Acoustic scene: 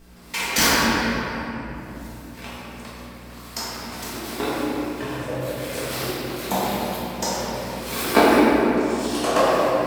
elevator